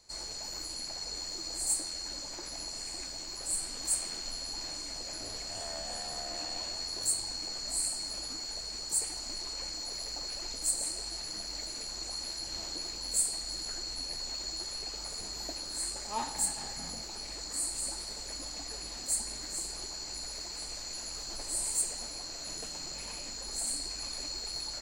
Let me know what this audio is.
Borneo Jungle - Night
Night-time field recording made in Tanjung Puting National Park, Kalimantan, Borneo, Indonesia. Insects, a small stream, and unseen/unknown creatures moving through the vegetation and calling out are heard.